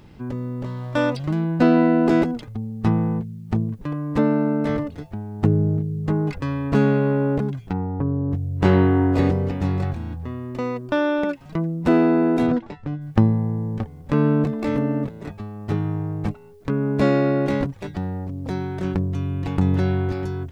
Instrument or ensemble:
acoustic guitar